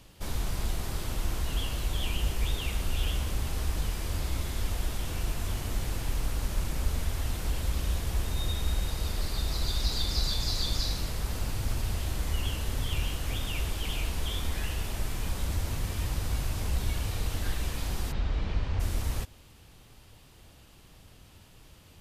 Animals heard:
Ovenbird, Scarlet Tanager, White-throated Sparrow